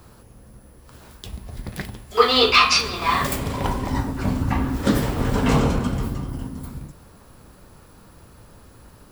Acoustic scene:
elevator